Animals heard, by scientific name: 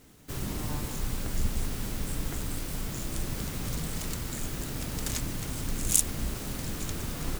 Chorthippus brunneus